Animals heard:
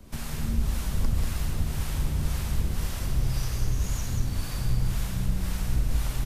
Black-throated Green Warbler, Northern Parula